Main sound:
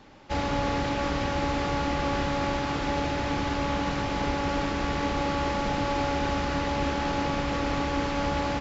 fan